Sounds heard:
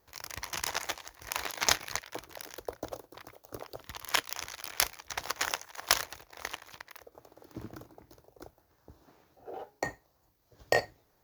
cutlery dishes, keyboard typing